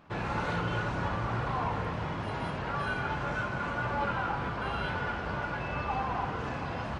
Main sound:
horn honk